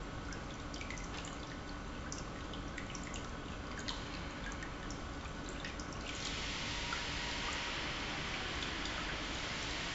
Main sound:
pump